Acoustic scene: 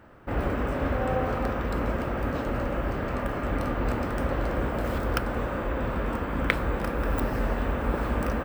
residential area